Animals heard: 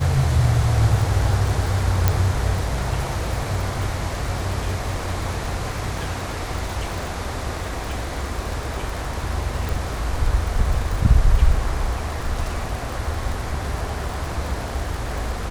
Red-winged Blackbird